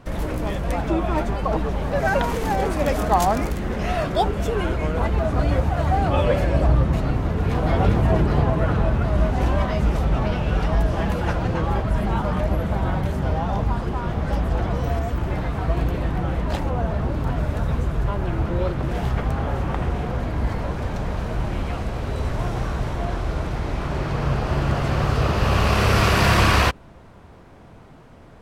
Chinese Crowd
st, traffic, bloor, sidewalk, toronto